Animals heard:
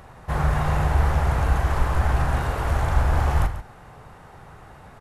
unidentified bird